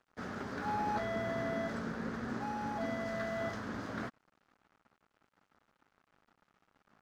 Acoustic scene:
bus